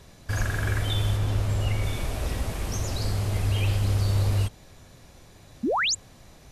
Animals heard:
Gray Catbird, unidentified bird